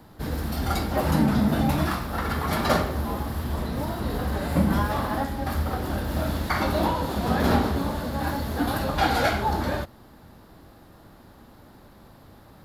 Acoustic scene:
restaurant